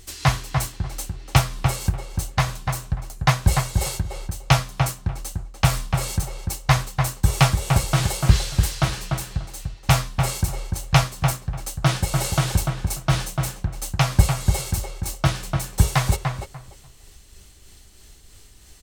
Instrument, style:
drum kit, rock